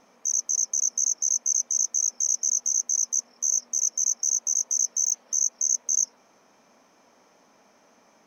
Grillons-Amb nuit2
Some crickets during the night in Tanzania recorded on DAT (Tascam DAP-1) with a Sennheiser ME66 by G de Courtivron.